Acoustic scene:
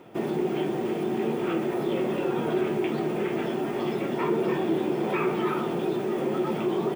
park